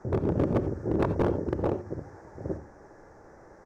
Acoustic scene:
park